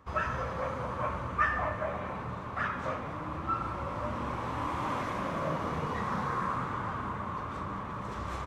Downtown LA 09
One in a set of downtown los angeles recordings made with a Fostex FR2-LE and an AKG Perception 420.